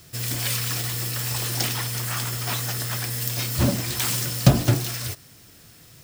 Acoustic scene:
kitchen